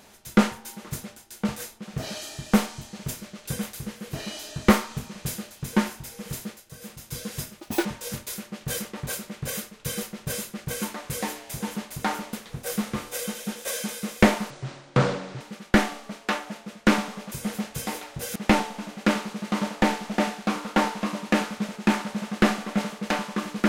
This is a recording I ade of my drum kit back in 2014 after receiving a new snare drum. Note that the head that came on the snare has since been replaced, so a new recording may be in order at some point.
sound-demonstration, binaural, music, drum-kit, percussion, improv